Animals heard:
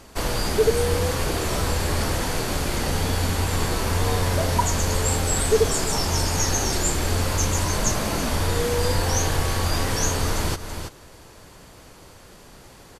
Andean Motmot, Chestnut-capped Brushfinch